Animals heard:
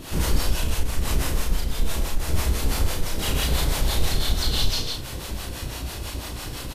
Ovenbird, Red-eyed Vireo